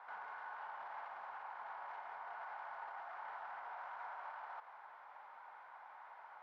Ambience Train 2
It is taken inside the local train during the journey.